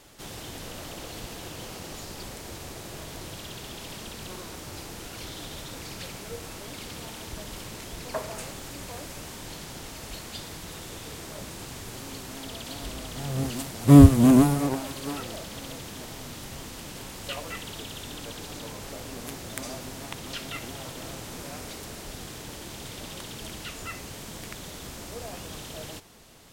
Bees and bumblebees are buzzing arround microphon
bumblebee, nature, people, bees, garden, insects, field-recording, buzzing, birds, summer